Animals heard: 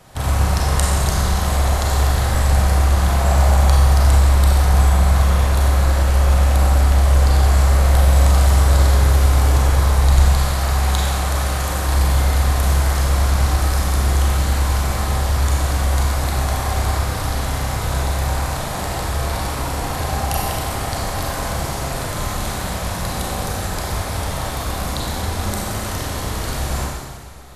Black-capped Chickadee